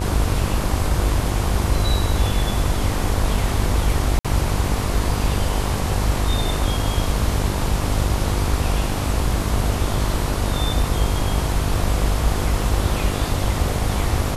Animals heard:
Black-capped Chickadee